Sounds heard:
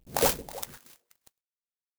drip, liquid